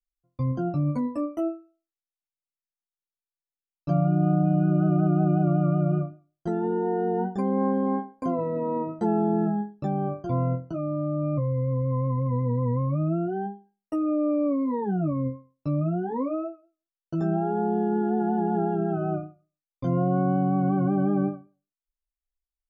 Rugrats synth sounds
This is a wave of some sounds that remind me of what sound design for the rugrats cartoon backing music. I made the sounds using an fm synthesis patch on the iOS application "addictive synth" on my iPod touch and recorded the audio within the app. No post-processing was done to the audio.
Addictive, dx7, fm, Rugrats, synth